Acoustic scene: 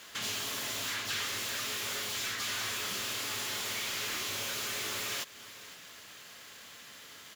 restroom